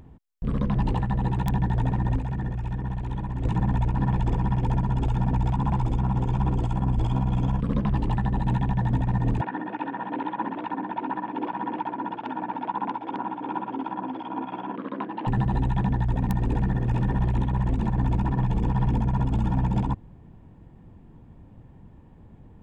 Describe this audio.
The extremly long ships that traffic Danube have Engines with a characteristic sound. I don't know what Engines they have but here is a 135 meters long vessel, rather newbuilt and just now filled by some stuff like sand.
Engine, ship, river, boat